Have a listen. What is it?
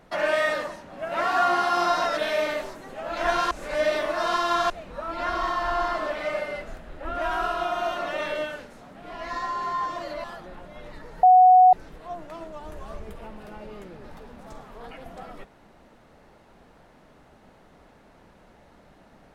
Manifestació PAH: crits lladres
So enregistrat a la manifestació pel dret a l'habitatge a València, convocada per la Plataforma d'Afectades per les Hipotèques.
16 feb 2013
manifestaci, PAH, hipoteques, n, habitatge, imPAHrables, protests, protestes, Valencia, demonstration